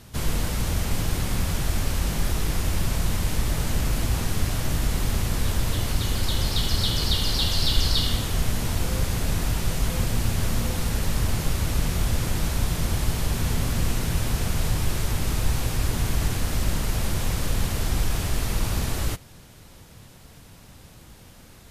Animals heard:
Ovenbird